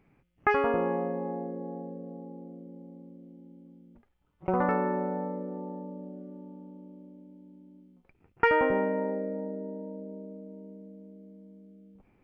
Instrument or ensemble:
electric guitar